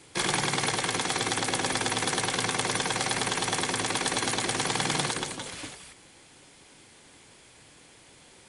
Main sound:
sewing machine